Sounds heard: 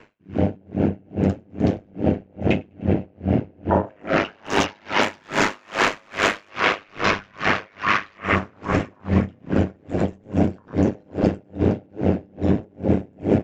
running water, toilet flushing